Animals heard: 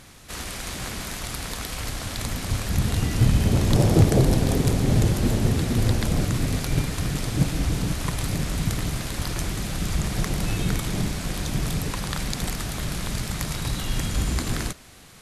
Wood Thrush